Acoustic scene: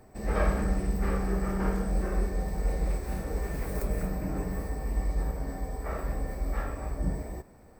elevator